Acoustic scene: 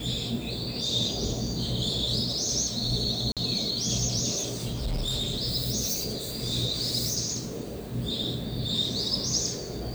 park